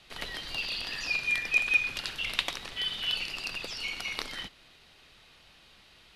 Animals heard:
Apapane, Iiwi